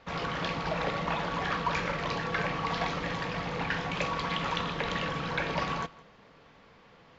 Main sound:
pump